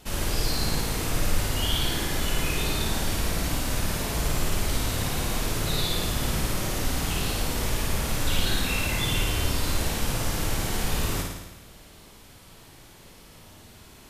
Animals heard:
Blue-headed Vireo, Hermit Thrush